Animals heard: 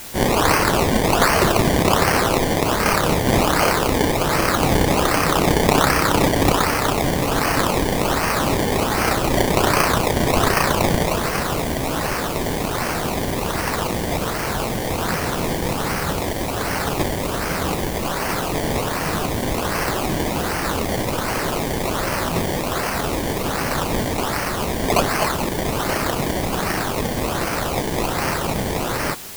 Mocking Cliff-Chat